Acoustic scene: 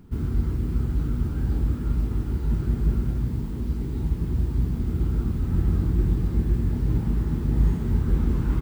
residential area